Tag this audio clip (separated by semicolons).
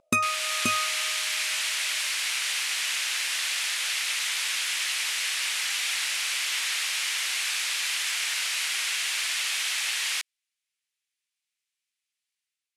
acoustic; guitar; nylon-guitar; single-notes